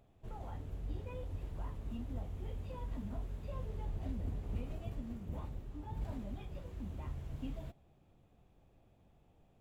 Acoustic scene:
bus